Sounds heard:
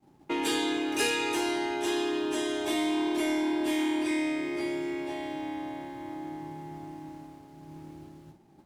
harp, musical instrument, music